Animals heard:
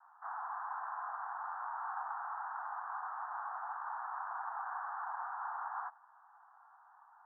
Red-eyed Vireo, Red-winged Blackbird